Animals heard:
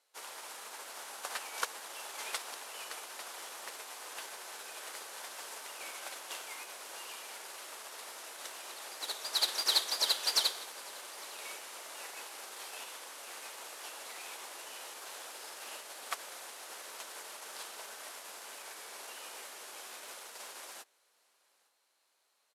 American Robin, Ovenbird